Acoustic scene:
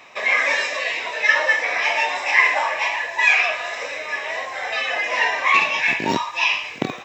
crowded indoor